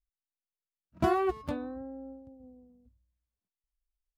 Sonido: 15
Etiquetas: loserSound Audio UNAD
Descripción: Captura sonido loserSound
Canales: 1
Bit D.: 16 Bits
Duración: 00:00:03
Categoría: Music
Equipo de captura: Epiphone AJ Scarlett 2i4 PT 10